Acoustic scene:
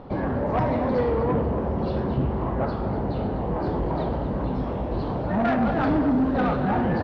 park